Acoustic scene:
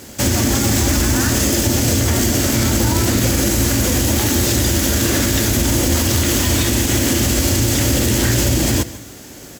restaurant